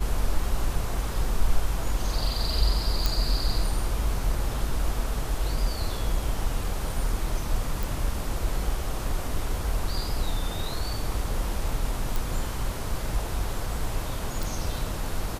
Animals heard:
Black-capped Chickadee, Eastern Wood pewee, Pine Warbler